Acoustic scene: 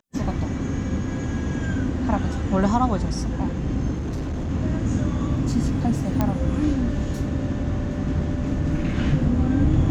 bus